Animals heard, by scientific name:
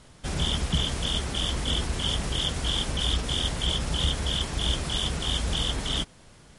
Velarifictorus micado